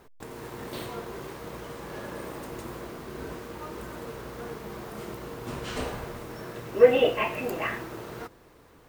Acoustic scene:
elevator